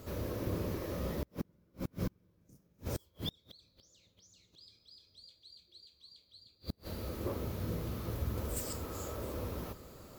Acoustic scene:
park